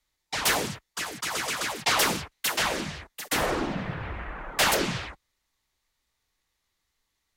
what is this
Classic laser shots for Retro space warfare.
explosion, gun, shooting, arcade, boom, retro, bang, blast, space, shoot, shot, laser, sci-fi, lazer, weapon